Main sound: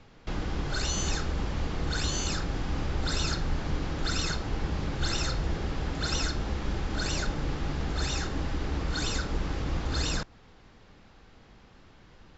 slide rail